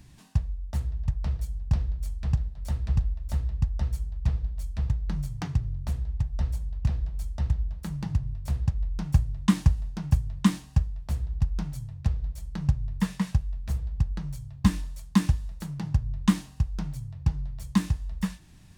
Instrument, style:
drum kit, jazz